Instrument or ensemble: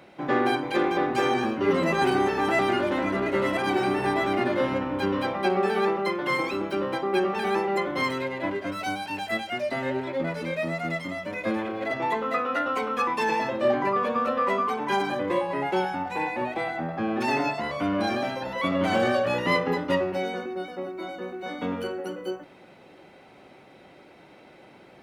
accompanied violin